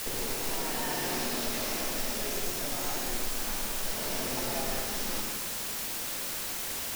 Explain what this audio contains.
Walking around and out of busy exhibition in Tate Britain
Footsteps, Art, Gallery, Museum, Ambience